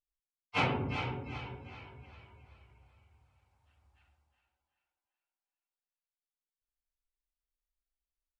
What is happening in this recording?
Horror Stinger 6
This stinger is best suited to horror contexts.
It could be used to support an anxiety inducing occurrence.
Low-frequency rumble and mid-frequency echoey metallic stab.
Designed sound effect.
Recording made with a contact microphone.
anxiety, danger, eerie, killer, metallic, scare, scary, stab, stinger, threat, unsettling